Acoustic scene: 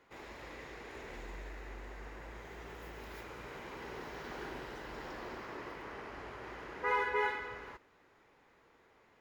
street